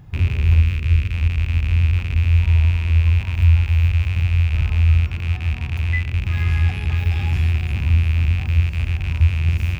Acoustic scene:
car